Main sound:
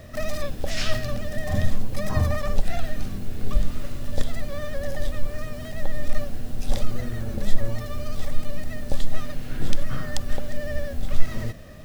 mosquito